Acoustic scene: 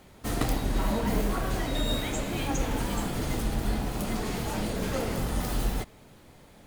subway station